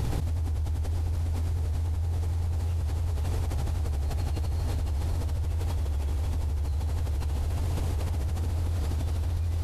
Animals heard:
Song Sparrow